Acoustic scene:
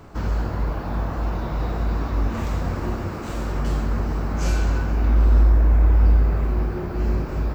elevator